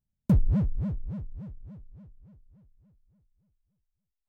Tonic Kick with tail delay
This is a Kick with tail delay sample. It was created using the electronic VST instrument Micro Tonic from Sonic Charge. Ideal for constructing electronic drumloops...
electronic, drum